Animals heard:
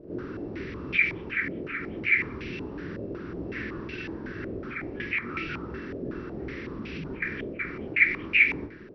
Gray-backed Camaroptera